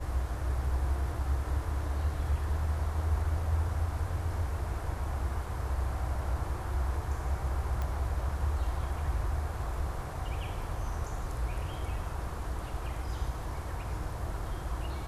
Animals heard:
Gray Catbird